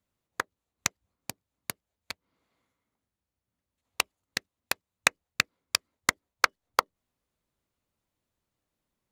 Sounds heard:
clapping, hands